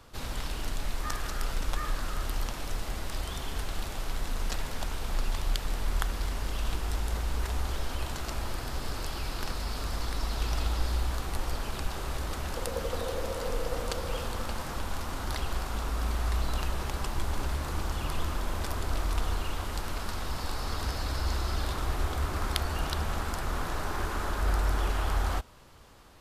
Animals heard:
American Crow, Ovenbird, Pileated Woodpecker, Pine Warbler, Red-eyed Vireo